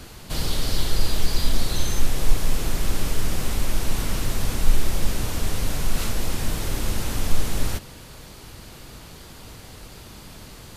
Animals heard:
Black-throated Green Warbler, Ovenbird